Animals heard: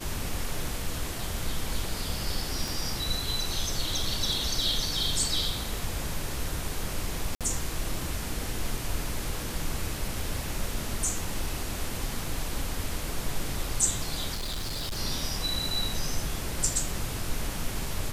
Black-throated Green Warbler, Ovenbird, Unknown